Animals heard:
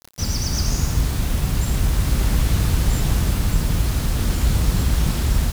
Black-throated Blue Warbler